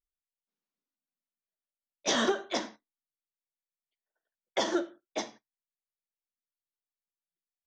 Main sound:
cough